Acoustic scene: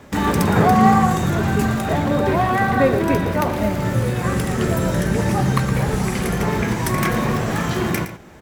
street